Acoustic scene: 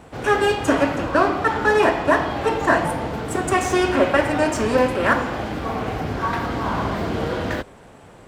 subway station